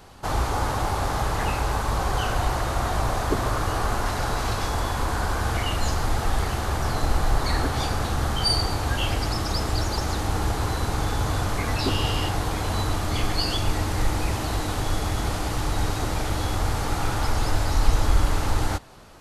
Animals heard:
Gray Catbird, Red-winged Blackbird, Yellow Warbler